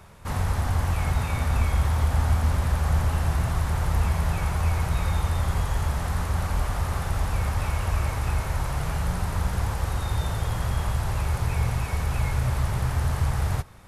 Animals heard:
Black-capped Chickadee, Tufted Titmouse